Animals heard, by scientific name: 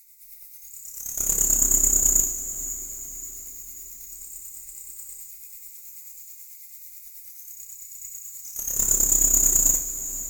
Pholidoptera littoralis